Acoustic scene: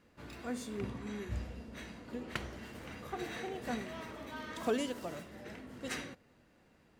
restaurant